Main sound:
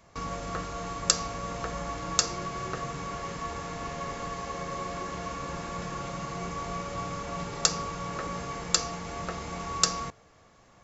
valve